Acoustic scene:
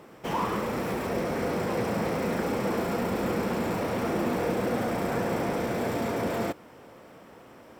subway